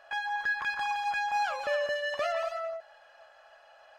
paul t high lead168bpm
high guitar lead